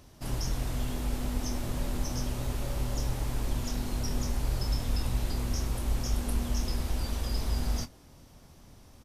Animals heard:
Eastern Chipmunk, Yellow-rumped Warbler